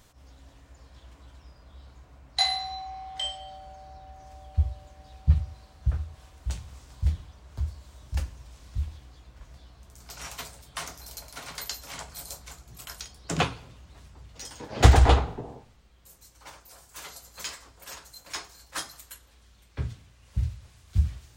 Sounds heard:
bell ringing, door open close, footsteps, keychain